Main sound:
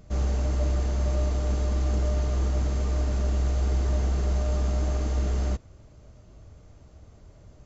fan